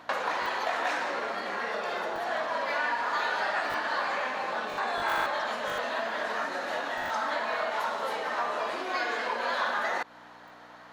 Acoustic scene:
crowded indoor